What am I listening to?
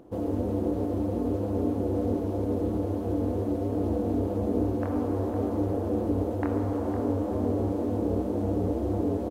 avaruusaluksen-sisatila2-spaceship-interior2
spaceship interior made with nordlead 2 and recorded with vf16. some beeps.